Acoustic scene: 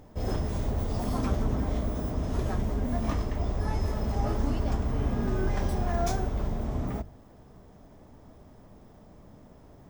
bus